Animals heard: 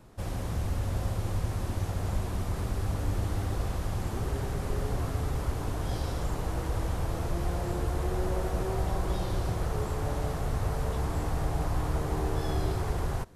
Gray Catbird